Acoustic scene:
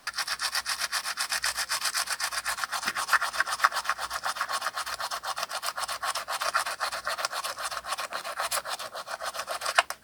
restroom